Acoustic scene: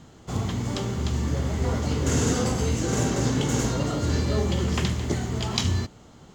cafe